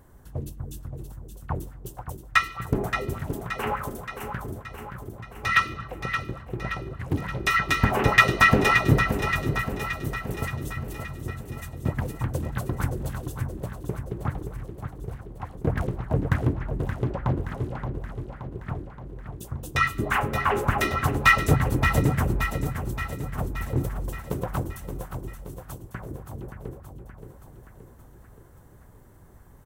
War Drums 9
Keyboard improve processed through virtual synthesizer as "Sountrack Percussion Boingo". Has a sci fi sound with a very fast beat.
boingo, drums, percussion, percussion-loop, percussive, rhythm, synthesizer